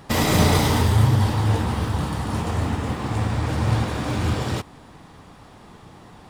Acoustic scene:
residential area